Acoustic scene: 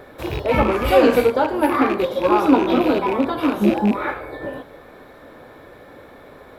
crowded indoor